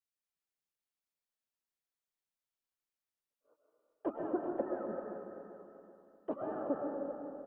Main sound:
cough